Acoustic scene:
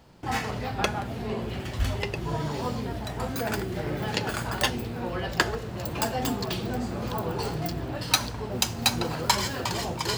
restaurant